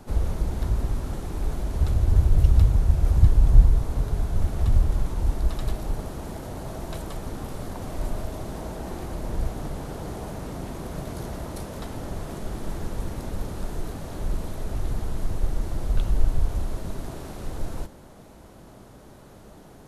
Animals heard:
Canada Goose